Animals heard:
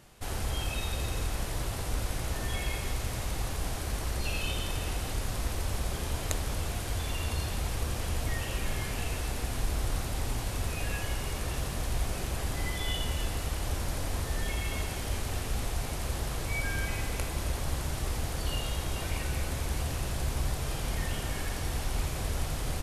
Wood Thrush